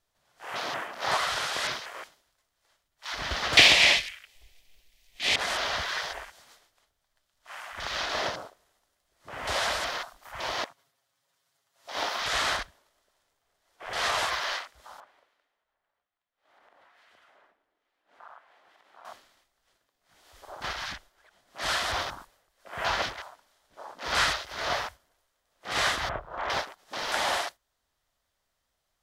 fabric movement suit
fabric/clothes movement (Foley)- suit jacket.
MKH60-> ULN-2.
clothes, fabric, Foley, jacket, movement, suit